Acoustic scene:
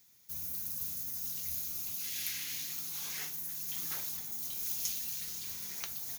restroom